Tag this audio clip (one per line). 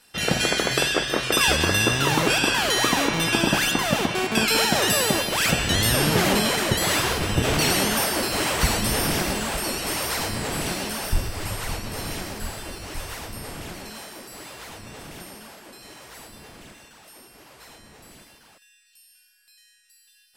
strange
crazy
abstract
spoken
weird
Human
voice